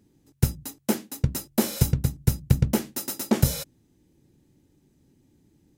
Drum Loop 130 bpm
drums, loop, realistic